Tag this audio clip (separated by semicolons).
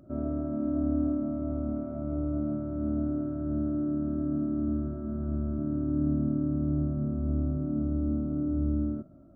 overtones; ambient